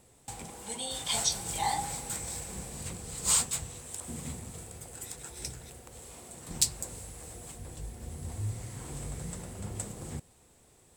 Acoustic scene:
elevator